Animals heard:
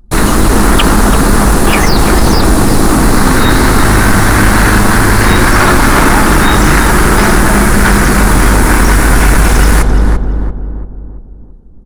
Red-fronted Prinia